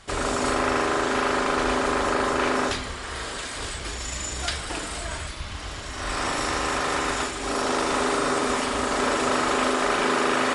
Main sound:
power drill